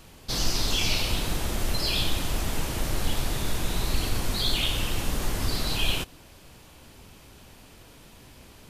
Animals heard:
Black-throated Blue Warbler, Ovenbird, Red-eyed Vireo